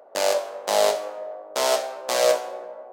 Vocoder Saw 2a
Drum and bass loop C minor 170 BPM recorded using Mixcraft DAW, edited with Audacity
synth, stab, drum-and-bass, loop, edm, saw